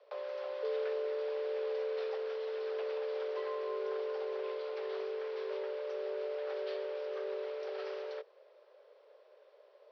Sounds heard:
rain, water